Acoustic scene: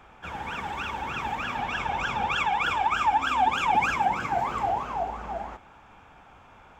street